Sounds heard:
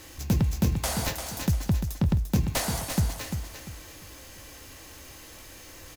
drum kit, percussion, musical instrument, music